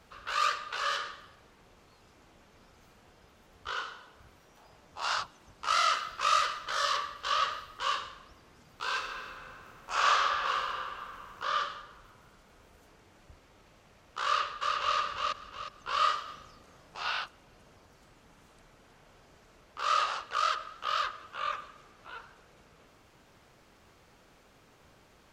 Zoom H6 shotgun recording on ravens squawking by a creek in rural Manitoba.